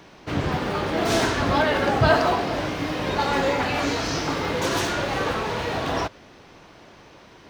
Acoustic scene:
subway station